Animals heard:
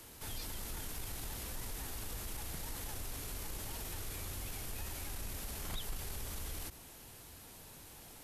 Hawaii Amakihi